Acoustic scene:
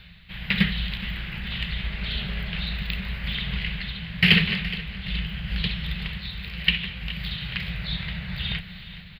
residential area